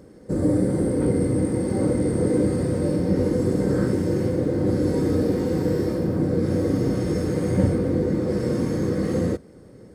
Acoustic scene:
subway